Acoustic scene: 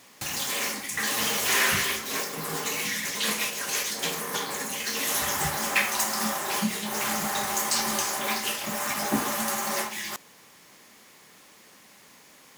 restroom